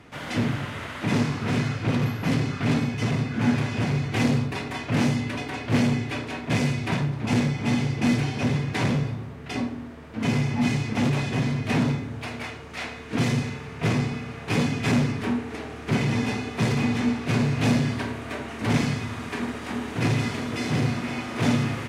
drumming workshop 201104
20.04.2011: about 19.30.Niepodleglosci Av. in the center of Poznan/Poland. drumming workshop in the University building. the sound was audible outside. I was recording in front of one of the windows.
poland, noise, beat, poznan, field-recording, workshops, drumming, street, drum